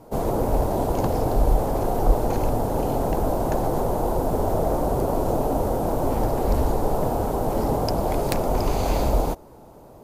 east greenland vestfjord 20060912
Distant iceberg calves in Vest Fjord. Marantz PMD 671. Sennheiser 416.
icalving, ceberg